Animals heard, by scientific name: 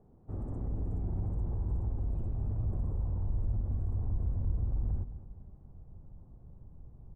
Yoyetta robertsonae